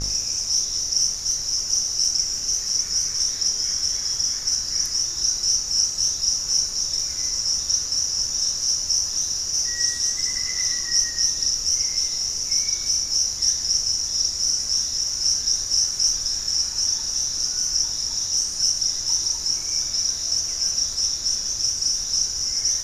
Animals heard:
Black-faced Antthrush, Fasciated Antshrike, Hauxwell's Thrush, Mealy Parrot, Thrush-like Wren